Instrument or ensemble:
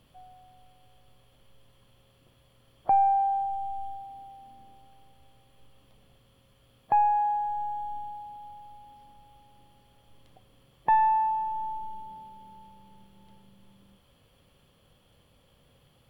electric guitar